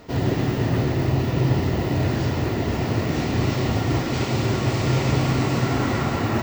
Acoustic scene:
elevator